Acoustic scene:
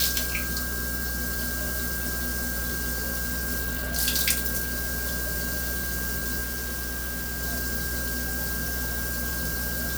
restroom